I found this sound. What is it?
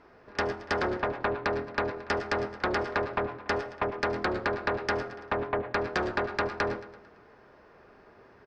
bass loop 140bpm
bass, buzz, electro, loop, riff, synth